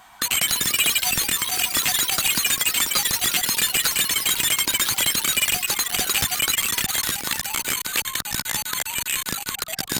Weird HiFreq Digital BitCrushed Sound
Some kind of readout, computer thinking or calculating process.
soundeffect, electric, sounddesign, sound-design, strange, future, lo-fi, digital, computer, freaky, weird, sfx, glitch, abstract, electronic, noise, sci-fi